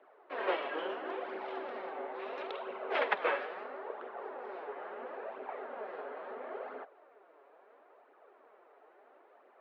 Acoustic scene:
elevator